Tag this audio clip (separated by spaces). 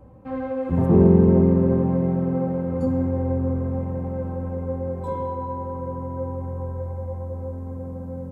competition jon-meyer orchestra piano short